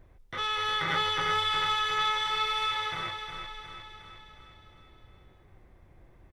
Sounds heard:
bowed string instrument, musical instrument, music